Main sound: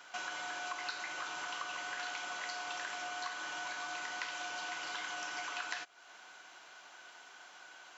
pump